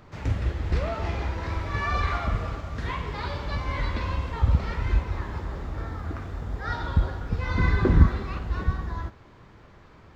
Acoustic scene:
residential area